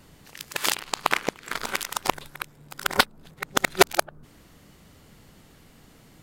Ice 8 - reverse
Derived From a Wildtrack whilst recording some ambiences
footstep, effect, crack, foot, snow, BREAK, ice, cold, winter, freeze, field-recording, walk, frozen, frost, sound, step